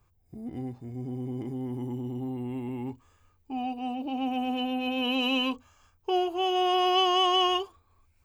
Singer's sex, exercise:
male, long tones